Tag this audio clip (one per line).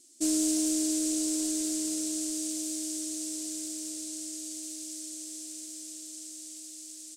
ambient
granular
multisample
pad
rain
strings
synth
tremolo